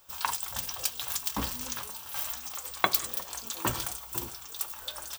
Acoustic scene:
kitchen